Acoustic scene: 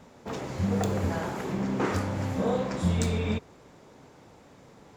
restaurant